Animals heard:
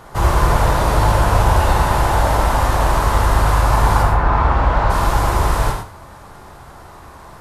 Veery